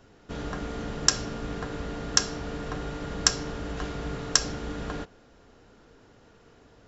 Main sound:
valve